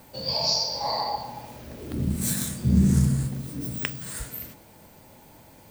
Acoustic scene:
elevator